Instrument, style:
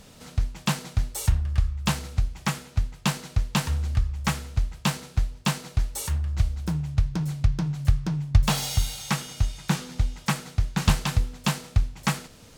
drum kit, rock